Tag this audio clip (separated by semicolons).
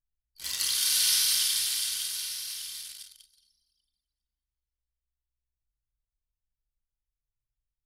real; rain; rainstick; sounds